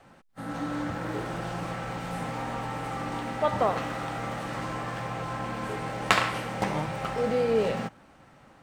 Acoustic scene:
cafe